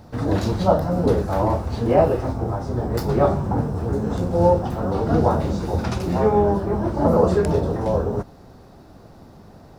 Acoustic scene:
crowded indoor